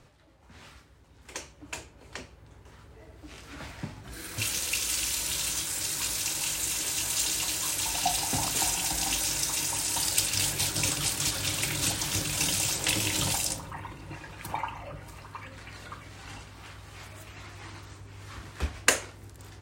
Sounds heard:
footsteps, light switch, running water